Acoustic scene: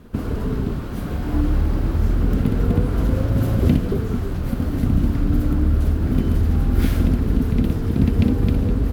bus